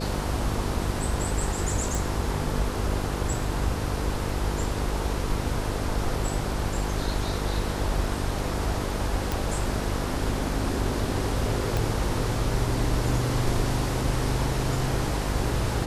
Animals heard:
Black-capped Chickadee